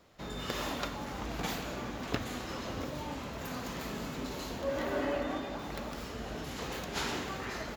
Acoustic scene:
restaurant